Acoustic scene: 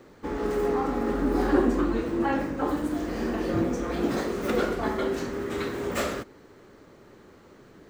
cafe